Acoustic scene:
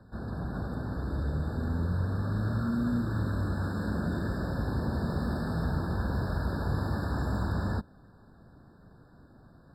street